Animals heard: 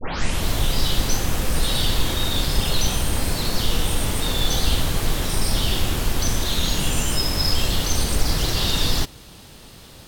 Black-throated Green Warbler, Blue Jay, Ovenbird, Red-eyed Vireo, Unknown